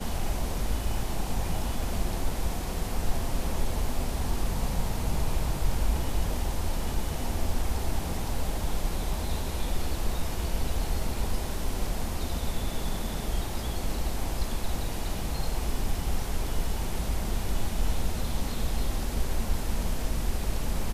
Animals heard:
Ovenbird, Red-breasted Nuthatch, Winter Wren